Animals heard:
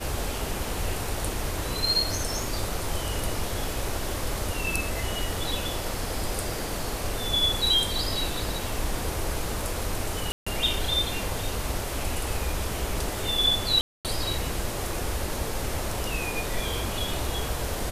Hermit Thrush